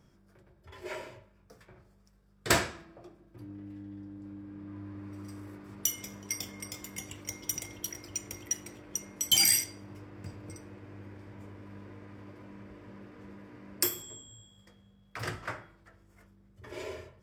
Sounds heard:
cutlery dishes, microwave